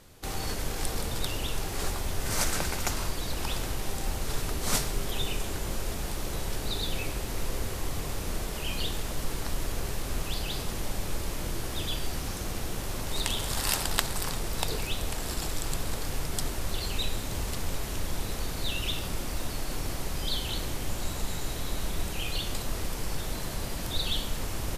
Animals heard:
Red-eyed Vireo, Winter Wren